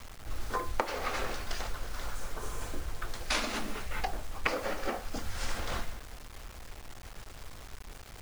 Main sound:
sheep or goat bleat